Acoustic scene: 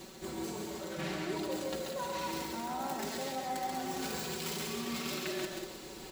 restaurant